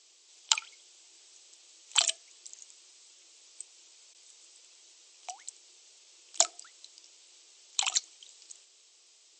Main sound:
drip